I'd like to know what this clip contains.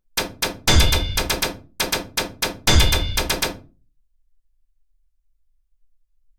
fx loop